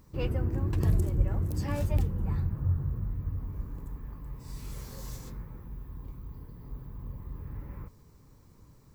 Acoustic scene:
car